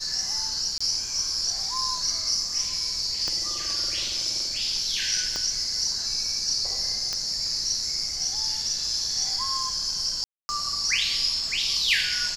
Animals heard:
Black-faced Antthrush, Black-tailed Trogon, Chestnut-winged Foliage-gleaner, Dusky-throated Antshrike, Hauxwell's Thrush, Red-necked Woodpecker, Screaming Piha, Wing-barred Piprites